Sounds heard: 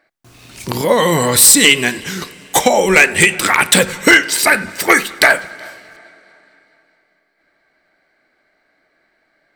speech, human voice